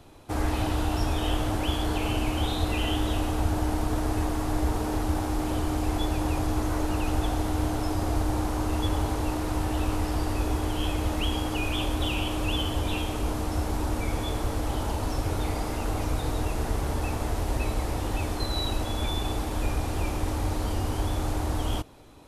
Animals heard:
Baltimore Oriole, Black-capped Chickadee, Scarlet Tanager